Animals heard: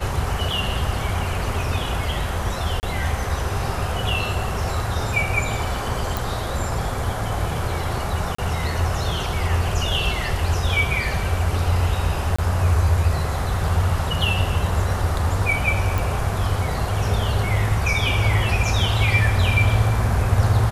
Baltimore Oriole, Northern Cardinal